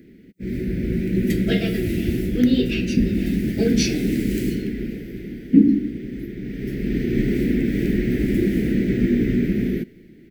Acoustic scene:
elevator